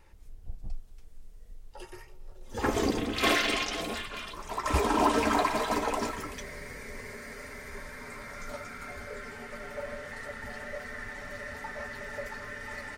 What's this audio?
Toilet Flushing
Flushing my toilet
bathroom, flush, flushing, restroom, toilet